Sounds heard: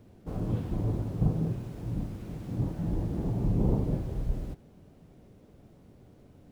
thunder, thunderstorm